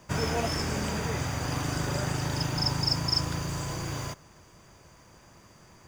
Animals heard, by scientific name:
Teleogryllus mitratus